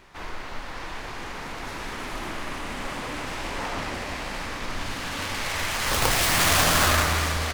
road and cars2
some cars pass the way at the nigth
recording Turkey/Ankara/Umitkoy 2008
road, cars